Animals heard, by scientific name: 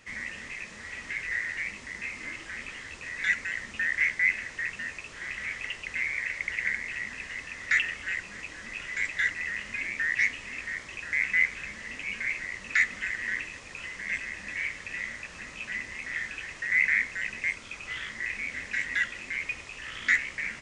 Boana bischoffi, Leptodactylus latrans, Scinax perereca, Sphaenorhynchus surdus